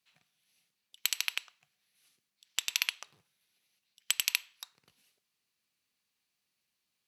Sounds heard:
ratchet and pawl, tools, mechanisms